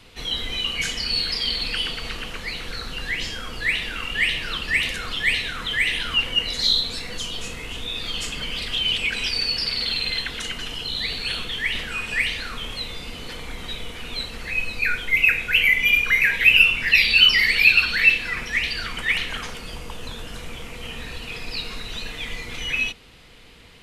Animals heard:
Apapane, Hawaii Amakihi, Northern Cardinal, Red-billed Leiothrix